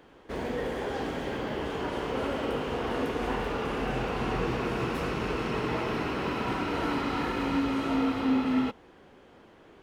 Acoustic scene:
subway station